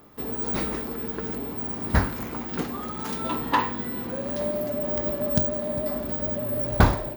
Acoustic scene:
cafe